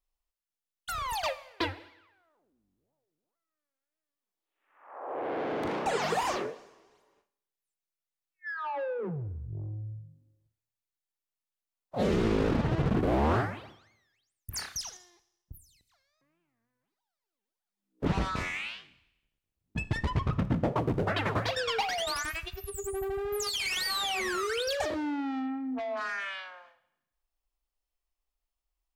Synthesized alien / animal / robot / droid sounds 2
Reaper's parameter modulation used on Aalto. Plenty of material to cut up and use for whatever.